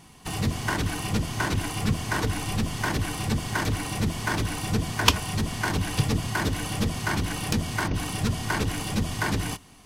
HP PSC2355 printer
Stereo recording of an HP PSC 2355 all in one printer printing one piece of paper.
background, computer, office